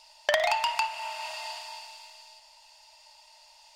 Eingang Incoming Chat Xylophone
Made with Bitwig Studio. Instrument: Xylophone. FX: Reverb.